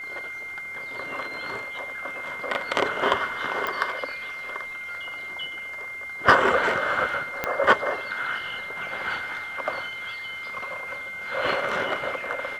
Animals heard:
Apapane